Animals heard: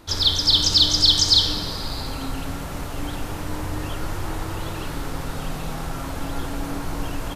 Ovenbird, Pine Warbler, Red-eyed Vireo